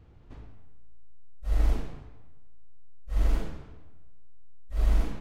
SYnth NoisesAK
Even MORE SYnthetic sounds! Totally FREE!
amSynth, Sine generator and several Ladspa, LV2 filters used.
Hope you enjoy the audio clips.
Thanks
Factory, Machine, Machinery, Sci-Fi, Strange, Synthetic, Weird